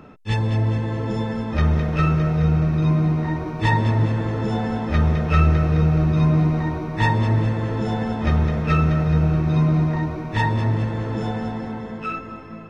sci-fi6
made with vst instruments
soundscape, energy, machine, starship, hover, spaceship, dark, drone, emergency, drive, rumble, electronic, future, effect, sound-design, pad, futuristic, noise, bridge, ambient, space, sci-fi, background, Room, impulsion, engine, fx, ambience, deep, atmosphere